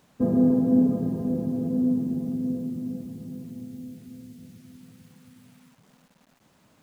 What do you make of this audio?
Inspired by Erokia's tutorial here:
I did not use Paul's Extreme Sound Stretch, but rather took an original recording of a Glockenspiel (with a lot of reverb), and set the playback rate to around 20% its original value. This stretching was combined with use of the following plugins:
Valhalla Space Modulator
NI Phasis
TDR Nova GE
IM Wider
TAL Reverb 4
Soundspot Velo2 Limiter
ambience, ambient, atmosphere, dark, deep, drone, effect, electronic, experimental, fx, pad, processed, sci-fi, sound-design, soundscape, texture